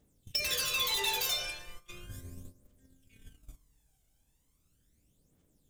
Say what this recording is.
short fragment of African music played with kora, an harp-like West African instrument:
Recorded with Soundman OKM mics into PCM M10 recorder. Equalized and normalized